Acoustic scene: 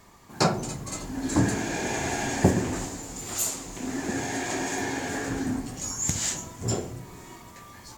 elevator